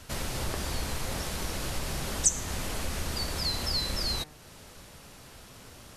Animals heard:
Rufous-capped Warbler, Rufous-collared Sparrow